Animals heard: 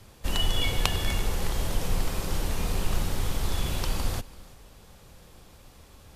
Hermit Thrush